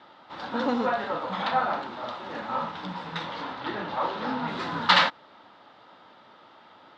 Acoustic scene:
restaurant